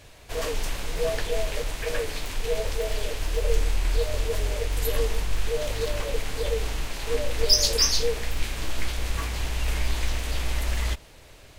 Medium rain and birds on a garden. Recorded with two Earthworks TC30K with a jecklin disk, on a SoundDevices 702.